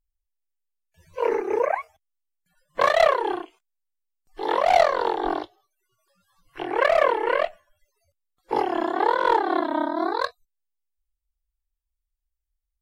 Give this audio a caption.
volpiline calls
these are the types of sounds that volpilines, a creature I made up, make
calls, creature, volpiline